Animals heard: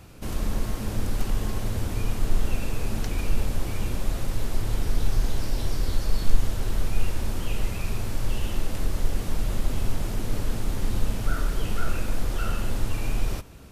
American Crow, American Robin, Black-throated Green Warbler, Ovenbird